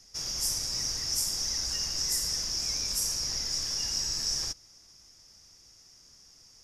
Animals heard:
Hauxwell's Thrush